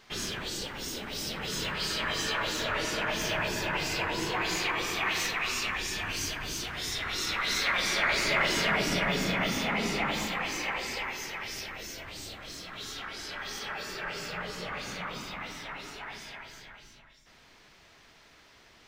Phaser Effect 002
audacity, Effect, Phaser